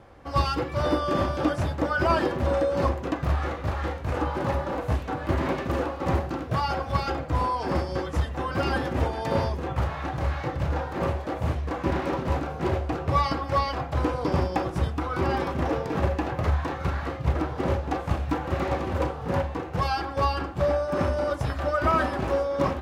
African singer and drummers playing with audience in the street.
This audio file is one of the recordings I made in the streets of Nanterre (suburb of Paris, France), during the “fête de la musique 2022”, which is an outdoor music festival held in our country every year on June 21st.
Here, one can hear some African drummers playing while their leader is singing a traditional style song, making the audience repeat his lyrics. In the background, one can also hear voices from people watching the performance.
Thanks to the ‘’Ensemble de percussions africaines du Conservatoire de Musique de Nanterre’’ for giving me the opportunity to record this file.
Recorded in June 2022 with an Olympus LS-P4 (internal microphones, TRESMIC system on).
Fade in/out and high pass filter at 140Hz -6dB/oct applied in audacity.